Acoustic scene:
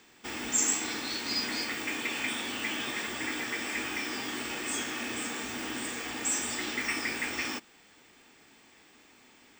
park